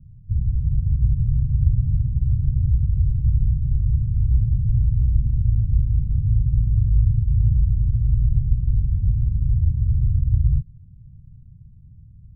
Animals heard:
Gray Catbird, Red-eyed Vireo